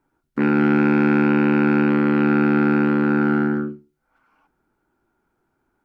Sax Baritone - D3
Part of the Good-sounds dataset of monophonic instrumental sounds.
instrument::sax_baritone
note::D
octave::3
midi note::38
good-sounds-id::5529
sax, good-sounds, single-note, neumann-U87, baritone, multisample, D3